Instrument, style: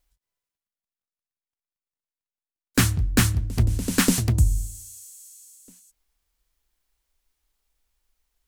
drum kit, hiphop